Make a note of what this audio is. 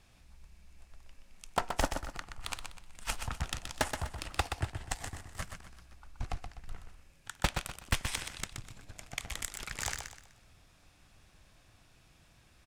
Pocky box and pack open
I recorded opening Pocky (Snack) Box and pack by Audio Technica AT2020usb microphone.
Box, Open, Pack, Pocky, Thai